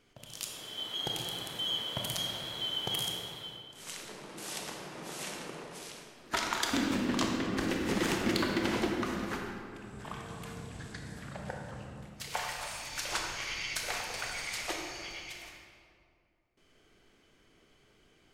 POYARD BERTRAND 2018 2019 Steps
STEPS
It’s a lot of type of walking. Behind I put different song atmosphere to create different universe in one song. The work isn't in the transformation of the different sound but more in the composition and transition.
Descriptif selon la typologie de Schaeffer
Masse : Cannelés
Timbre harmonique : Discret divers
Grain : rugueux
Allure :
Dynamique : douce et graduelle
Profil mélodique : scalair
Profil de masse : calibré
atmosphere, resist, steps, beach, ambience, forest